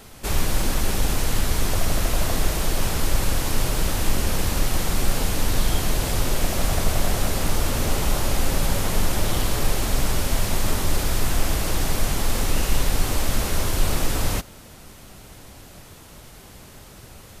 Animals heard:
Blue-headed Vireo, Downy Woodpecker